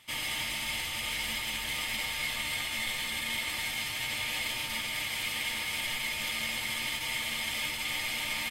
water pipe
Water flowing through a metal pipe to a water tank with engine running. Recorded with ZoomH4n.
flow, flowing, liquid, pipe, pipeline, piping, stream, water